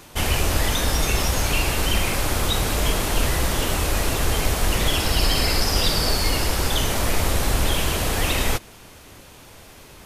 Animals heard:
Black-headed Grosbeak, Hermit Warbler, Orange-crowned Warbler